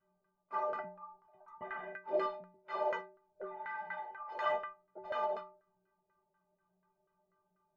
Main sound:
sniff